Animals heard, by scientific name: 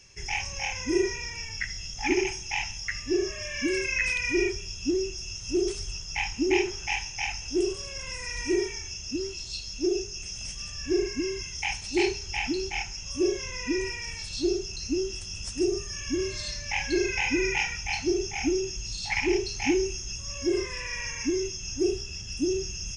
Boana raniceps, Dendropsophus nanus, Leptodactylus labyrinthicus, Physalaemus albonotatus, Pithecopus azureus